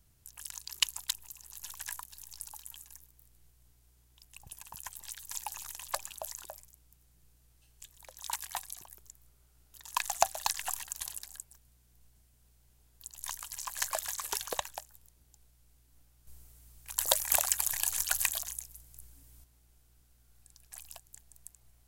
Jello Squish
Bowl of Jello being sloshed around. Raw audio recorded with Audio-Technica AT2035. No effects added.
squelch, water, mush, wet, slosh, liquid, shake, food, spurt, jello, squish, gross, gelatin, stir, squash, slimy, goo, mushy, splat